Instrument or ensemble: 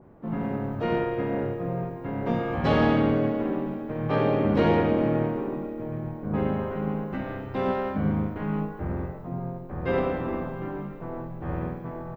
solo piano